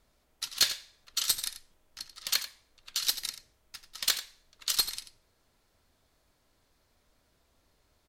Shotgun Action Cycling
A Remington 1100 cycling without any shells. Recorded and edited with Audacity.
cock, gun, load, reload, rifle, shotgun